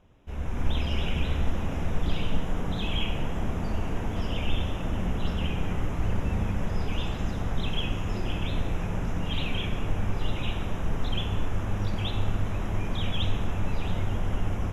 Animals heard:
Chestnut-sided Warbler, Red-eyed Vireo